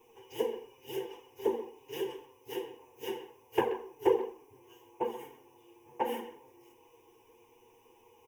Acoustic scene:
kitchen